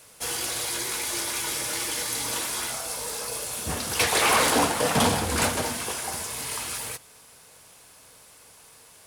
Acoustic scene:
kitchen